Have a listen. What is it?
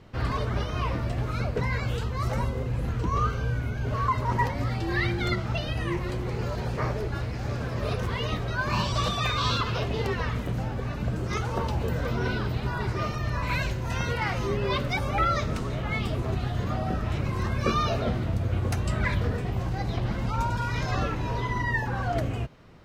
Kids Playing In Park in Springtime
recorded in Toronto Canada